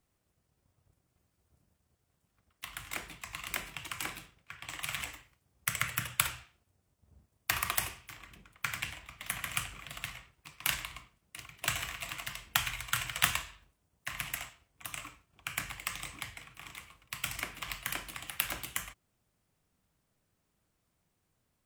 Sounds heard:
keyboard typing